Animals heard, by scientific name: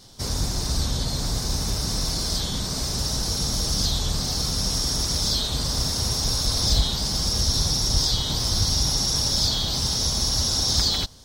Neotibicen pruinosus